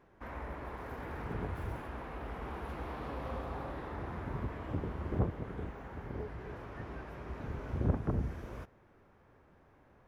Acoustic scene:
street